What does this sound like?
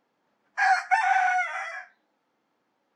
The Rooster in my yard
This is the sound of one of my roosters showing of the neighbors rooster.
rooster, chicken, cock-a-doodle-doo